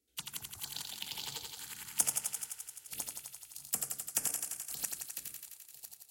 Several Typing Sounds.
Recorded with iPhone SE 2nd Gen